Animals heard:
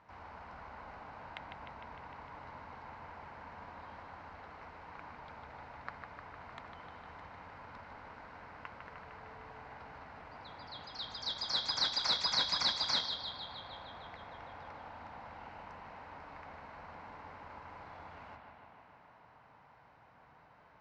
Blue-headed Vireo, Ovenbird